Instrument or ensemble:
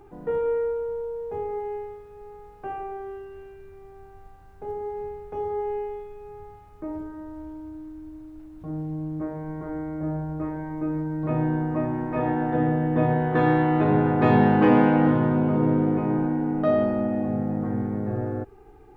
solo piano